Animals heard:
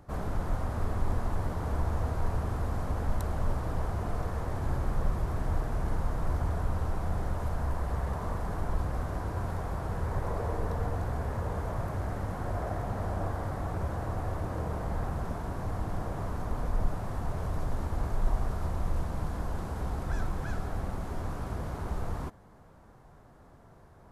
American Crow